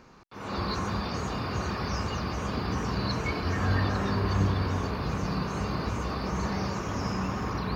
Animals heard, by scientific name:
Cryptotympana holsti